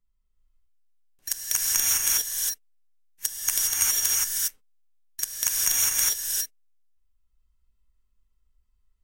Zippo scraps
all the scraps Ii had over from the 1st file zippo open light close chucked in here to this one and gave a little reverb and mix pasted all in together
zippo, I-made-this, metallic, synthetic, chirp, recording, steel